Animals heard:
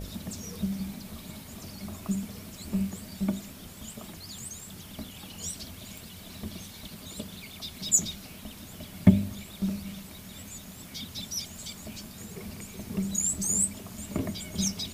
Red-cheeked Cordonbleu, Scarlet-chested Sunbird